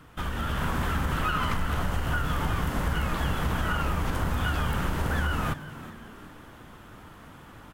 3D DIY Binaural Dummy head recording.
Set up to record something else in light rain, someone let some fireworks off. (behind, ~1 mile )
Several loud bangs wake up some seagullls.(managed to catch the last three bangs on record)
Roland Quad Capture to PC